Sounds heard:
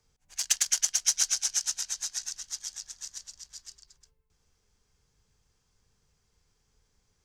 rattle, percussion, rattle (instrument), musical instrument, music